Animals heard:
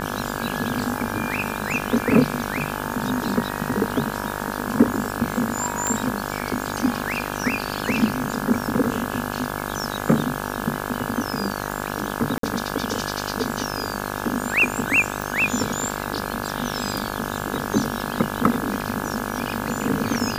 Mariqua Sunbird, Red-cheeked Cordonbleu, Rufous Chatterer, Slate-colored Boubou